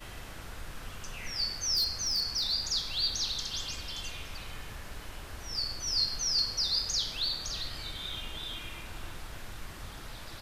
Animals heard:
Louisiana Waterthrush, Ovenbird, Veery